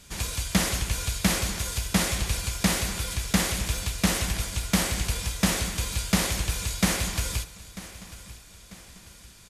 metal drums 5 doubletime
metal drums doubletime